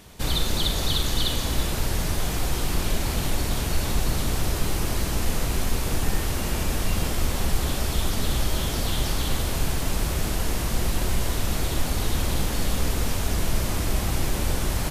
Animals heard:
Hermit Thrush, Ovenbird